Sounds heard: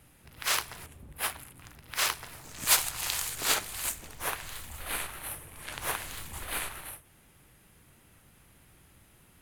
walk and footsteps